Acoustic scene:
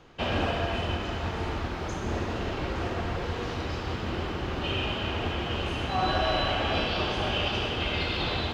subway station